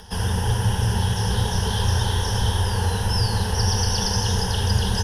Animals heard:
Black-throated Blue Warbler, Blackburnian Warbler, Ovenbird, Red-eyed Vireo